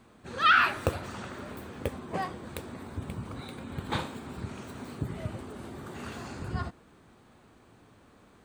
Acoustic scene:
park